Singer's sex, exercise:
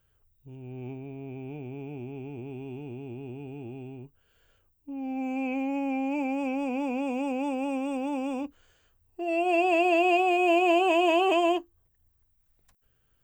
male, long tones